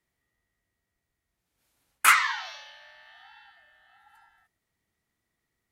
Two Man Saw - Single Hits 2
1.5 meter long crosscut two-man saw with wooden handles being hit at different strength levels, various hit tail alterations and manipulations as the body of the saw is being bent or shaken. Occasional disturbance in the left channel due to unexpected recording equipment issues.